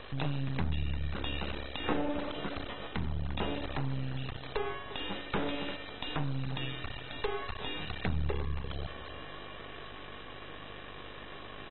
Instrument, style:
drum kit, latin